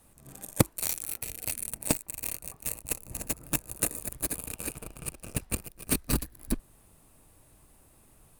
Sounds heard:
crackle, tearing